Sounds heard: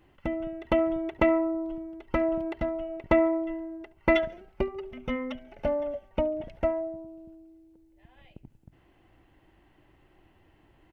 plucked string instrument, musical instrument, music